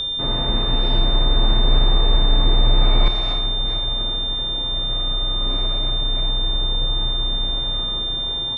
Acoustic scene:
elevator